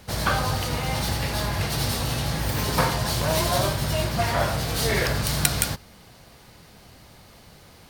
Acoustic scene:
restaurant